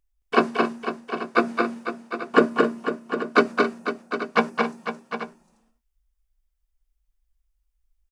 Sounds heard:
clock, mechanisms